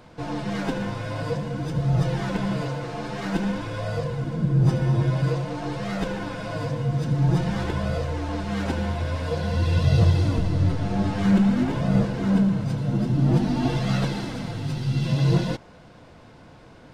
HV-longtrainidea
This is not a friendly train, maybe a train of war with dangerous cargo.
Made with Nlog PolySynth and B-step sequencer, recorded with Audio HiJack, edited with WavePad, all on a Mac Pro.